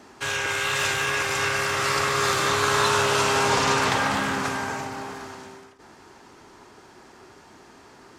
snowmobiles pass by medium speed nice thin
snowmobiles, by, medium, pass, speed